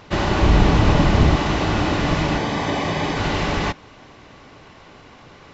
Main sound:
fan